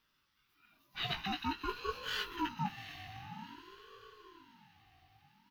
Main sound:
laughter